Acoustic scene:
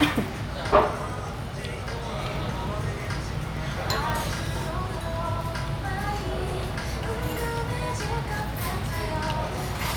restaurant